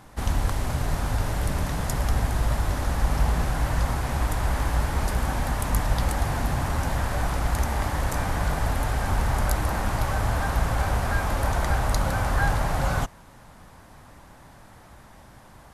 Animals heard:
American Robin, Canada Goose